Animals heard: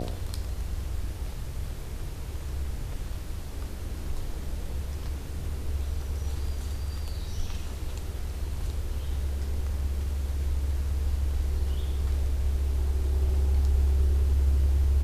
Black-throated Green Warbler, Red-eyed Vireo